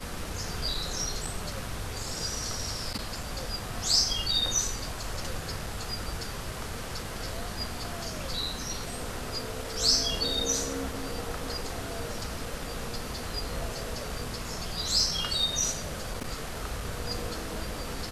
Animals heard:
Orange-billed Nightingale-Thrush, Rufous-tailed Hummingbird